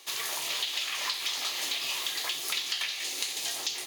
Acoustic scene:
restroom